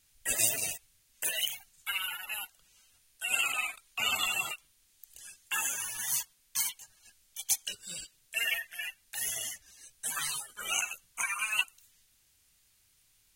strangle pain
pain, anguish, agony, strangle, grunt, painful